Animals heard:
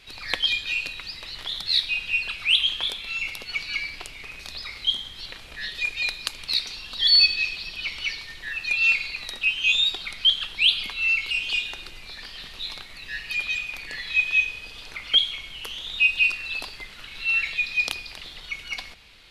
Hawaii Amakihi, Iiwi